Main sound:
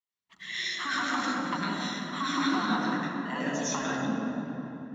laughter